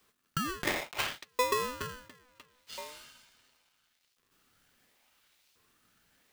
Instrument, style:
drum kit, soul